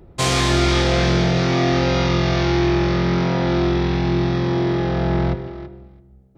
guitar and drums (2) 90bpm Fsus
distorted-guitar, distortion, Fsus, Guitar, impact, intro